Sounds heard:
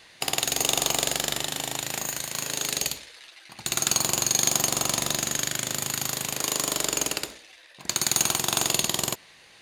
tools